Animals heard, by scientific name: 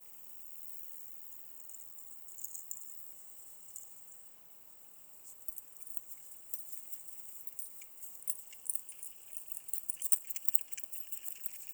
Conocephalus fuscus